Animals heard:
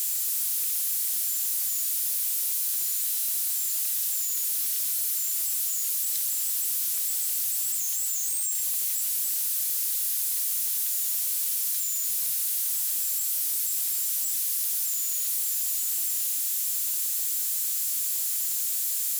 Black-and-white Warbler, Brown Creeper, Golden-crowned Kinglet